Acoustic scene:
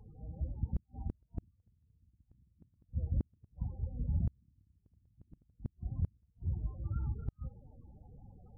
residential area